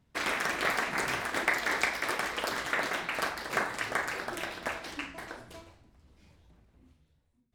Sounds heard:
applause, human group actions